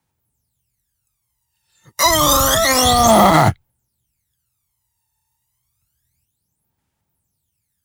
Male Aggressive Growls
I really hurt my throat doing this :P
here is several growling sounds recorded by me
Recorded with Sony HDR-PJ260V then edited with Audacity
growl, loud, voice, rock, monster, metal